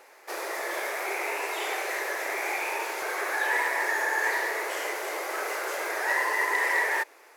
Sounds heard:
water